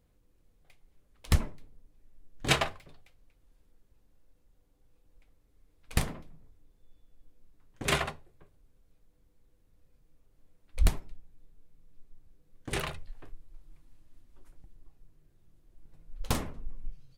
Fridge opening and closing, progressively more violent towards the end.